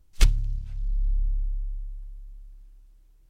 Balloon Bass - Zoom H2